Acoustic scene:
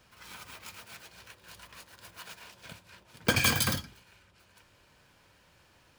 kitchen